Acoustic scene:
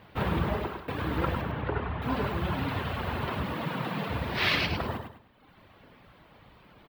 residential area